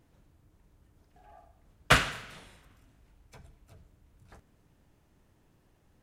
The house opposite of mine gets a new roof. The workers throw the old tiles down into a container in the street. Marantz PMD670 with AT825 recorded from some 5 metres away. Unprocessed.